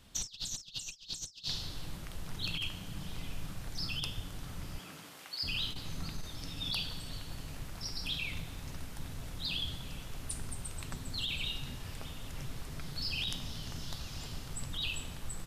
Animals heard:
Indigo Bunting, Ovenbird, Red-eyed Vireo, Unknown